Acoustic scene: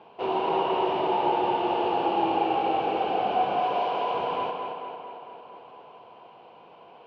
subway station